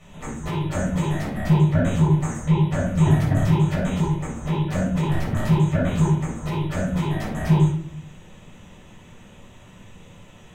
Copyc4t mello01+rhythm00A
120bpm, dare-26, image-to-sound, loop, loopable, picture-to-sound, Reason, seamless-loop